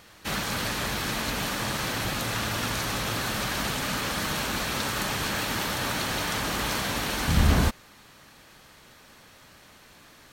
Heavy rain and thunderstorm
Recorder on 28 Dec. 2020 at night.